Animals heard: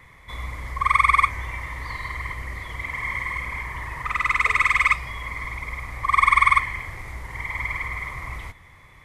Gray Catbird